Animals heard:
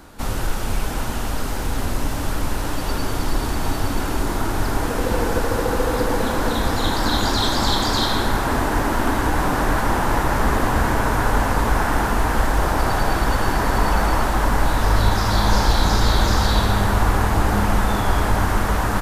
Blackburnian Warbler, Blue Jay, Dark-eyed Junco, Ovenbird, Pileated Woodpecker